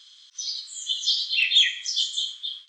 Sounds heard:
chirp and tweet, bird vocalization and bird call and bird song, bird, wild animals, animal